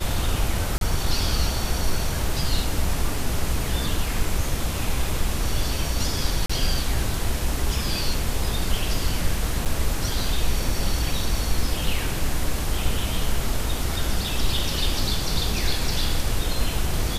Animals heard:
Blue Jay, Dark-eyed Junco, Ovenbird, Red-eyed Vireo